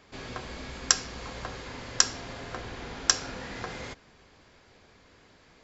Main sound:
valve